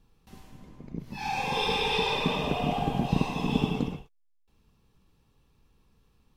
creepy distant laughter
I used this for a horror game mod, hence the rumbling sound in the background
creepy, english, female, girl, laugh, speak, talk, voice, woman